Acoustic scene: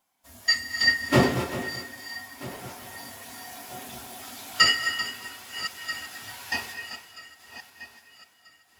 kitchen